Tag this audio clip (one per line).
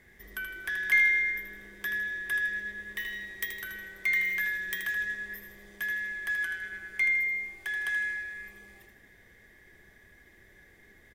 antique
lo-fi
music-box
silent-night
wind-up